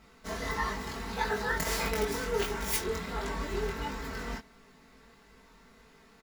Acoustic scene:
residential area